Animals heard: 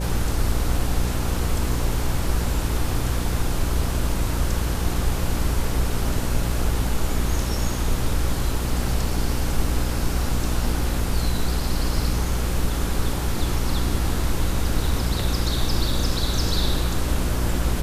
Black-throated Blue Warbler, Brown Creeper, Ovenbird